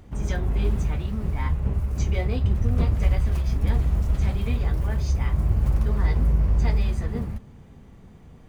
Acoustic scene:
bus